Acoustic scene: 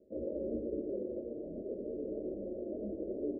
cafe